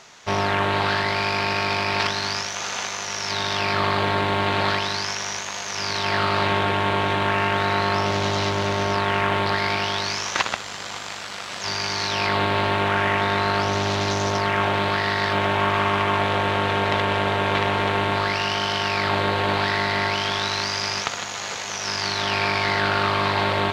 Longwave Radio Tuning
A dual mono recording of a longwave tuner.
mono, noise, static, tuning, off-station, tuner, radio